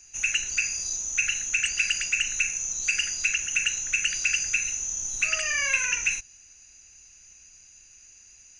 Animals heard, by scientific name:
Leptodactylus podicipinus, Physalaemus albonotatus